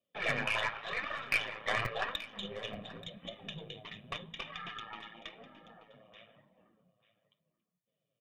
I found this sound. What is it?
An old sound I discovered cut from a video recording of a play. Audience is heard clapping, cheering, and whistling.
cheer, clapping, play, whistle, clap, audience, adults, cheering